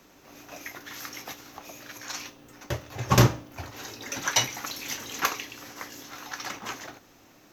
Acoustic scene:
kitchen